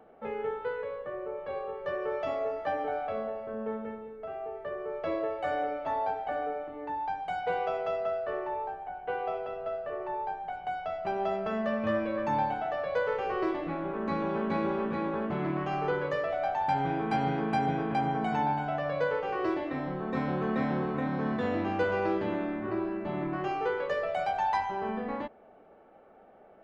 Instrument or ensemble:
solo piano